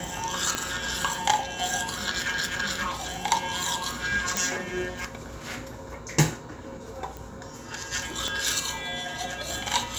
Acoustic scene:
restroom